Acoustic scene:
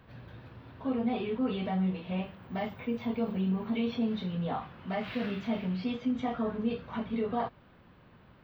bus